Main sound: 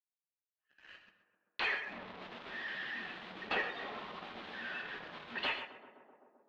sneeze